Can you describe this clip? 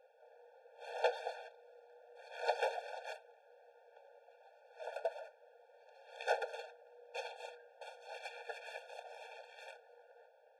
Pushing in and retracting a napkin dispenser, while full of napkins. A soft sound accentuated by slight metallic overtones in the background.